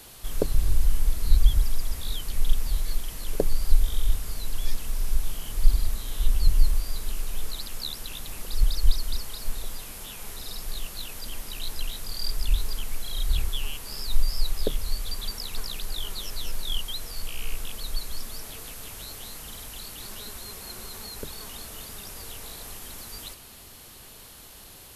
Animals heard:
Eurasian Skylark, Hawaii Amakihi